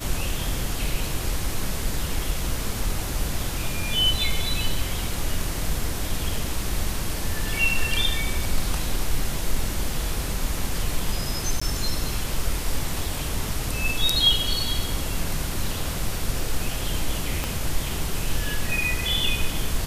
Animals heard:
Hermit Thrush, Red-eyed Vireo, Scarlet Tanager